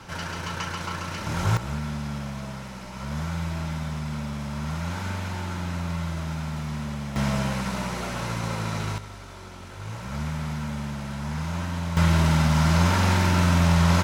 diesel mercedes 190 D
diesel, mercedes, engine
mercedes, diesel, engine